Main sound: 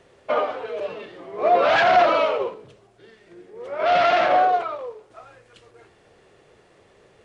shout